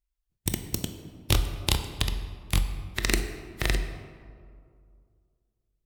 Dials on a Sony A7III.